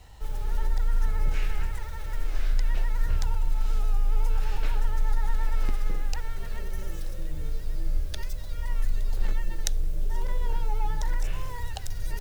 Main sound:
mosquito